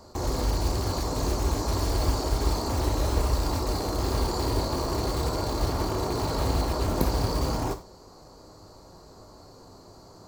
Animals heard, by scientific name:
Nemobius sylvestris